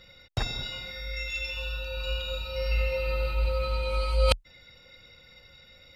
Magic Aura Shimmer
chimes, aura, wind, magic, wand, spell, shimmer, heal